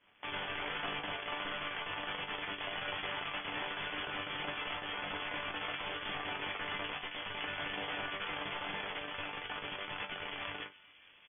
Mechanical, transformation, Clicks, mechanism, press, gear, long effect.